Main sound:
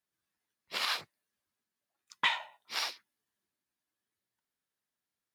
sniff